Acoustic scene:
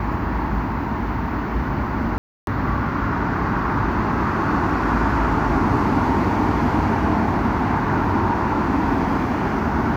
street